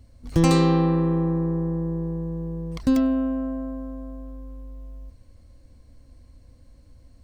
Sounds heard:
guitar, plucked string instrument, musical instrument, music